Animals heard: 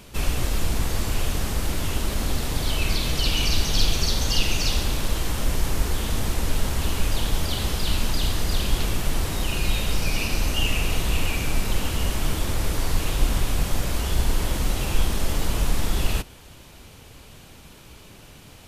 American Robin, Black-throated Blue Warbler, Ovenbird, Red-eyed Vireo